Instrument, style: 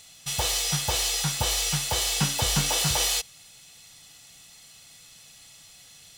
drum kit, rock